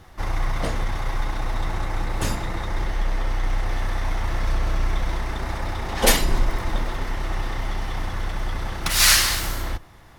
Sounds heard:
truck, motor vehicle (road), vehicle